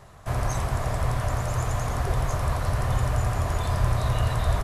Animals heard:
Black-capped Chickadee, Song Sparrow